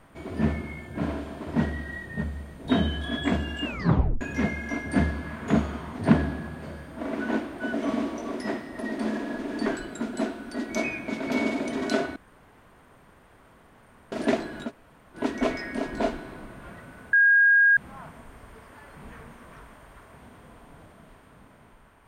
marching band carnival cologne 2
Marching band passing by in front of my apartment during carnival in the city of Cologne, Germany.
cologne, carnival, parade, karneval, marching-band